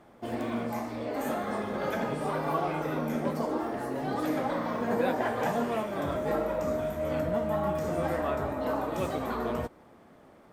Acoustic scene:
crowded indoor